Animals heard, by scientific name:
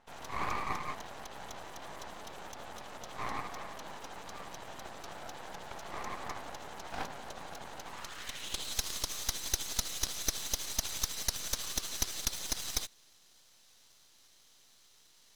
Chorthippus apricarius